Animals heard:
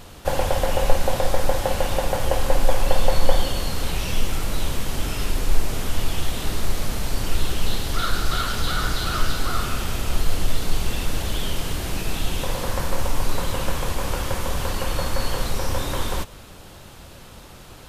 American Crow, American Robin, Black-throated Green Warbler, Ovenbird, Red-eyed Vireo, Yellow-bellied Sapsucker